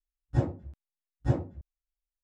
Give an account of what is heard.
deep knocks on metal
sounds recorded on zoom h2n and edited in audacity.
clunk, dull, hit, impact, knocking, metal, metallic, reverberation, thud, thunk